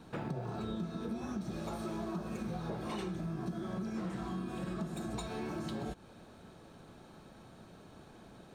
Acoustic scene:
restaurant